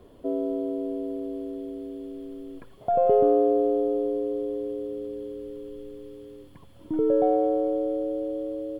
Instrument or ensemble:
electric guitar